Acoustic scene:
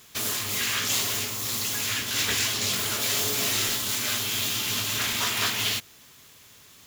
restroom